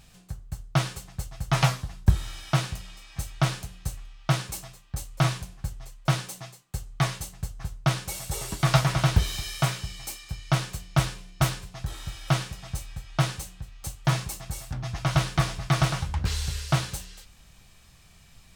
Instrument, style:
drum kit, rock